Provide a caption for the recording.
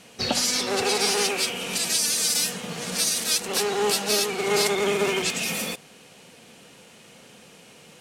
I recorded a few bees in the forest.